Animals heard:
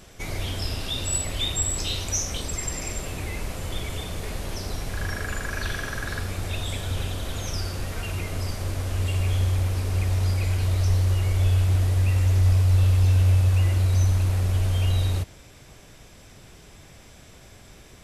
Gray Catbird, Song Sparrow, unidentified bird